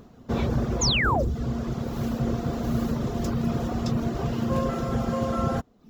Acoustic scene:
subway